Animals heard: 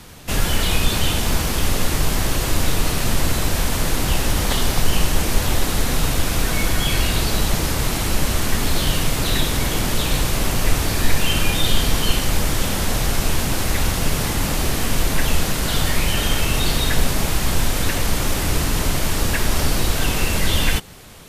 Blue-headed Vireo, Hermit Thrush